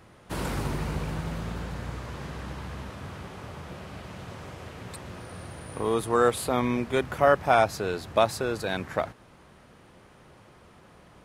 Car passes Medium
recorded on a Sony PCM D50